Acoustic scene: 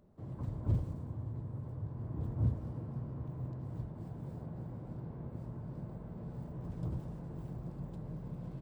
car